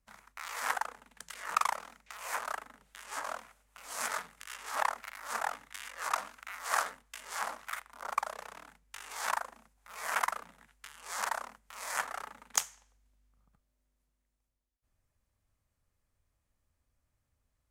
Elastic Zip sound ST
Weird sound made with a rubber band, sounds much alike a zip...
elastic, rubber-band